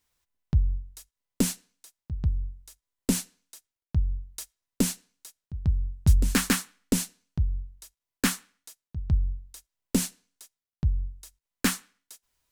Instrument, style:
drum kit, hiphop